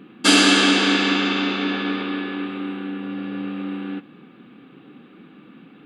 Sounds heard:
crash cymbal, cymbal, percussion, musical instrument, music